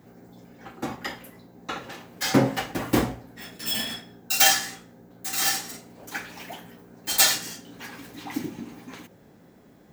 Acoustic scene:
kitchen